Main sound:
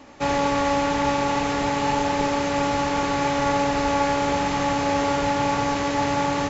fan